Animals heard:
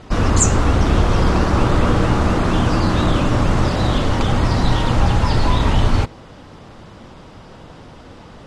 Rufous-capped Warbler